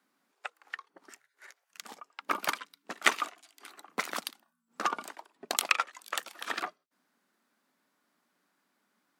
SFX wood stone floor walking trample pile
SFX, wood, fall, pile, bunch, stone floor, drop, falling, hit, impact
SFX, pile, impact, falling, bunch, drop, floor, fall, wood, stone, hit